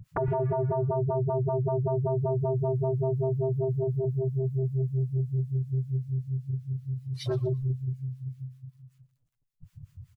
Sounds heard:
keyboard (musical), musical instrument, music